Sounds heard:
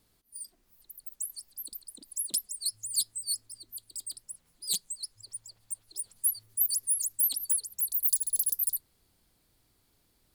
bird, wild animals, animal